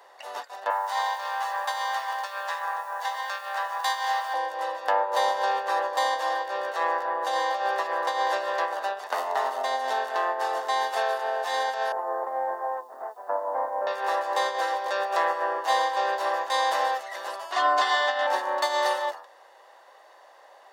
This is esey coutry music